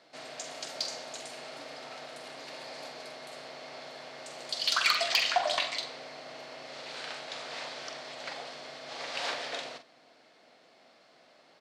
Some files were normalized and some have bass frequencies rolled off due to abnormal wind noise.